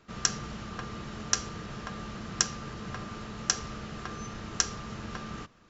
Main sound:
valve